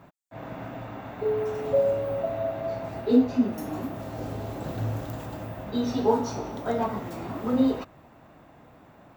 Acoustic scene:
elevator